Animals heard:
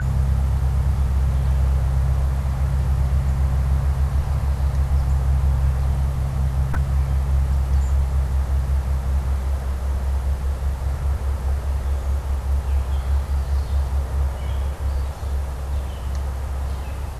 Gray Catbird